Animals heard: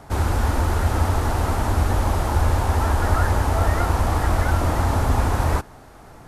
Canada Goose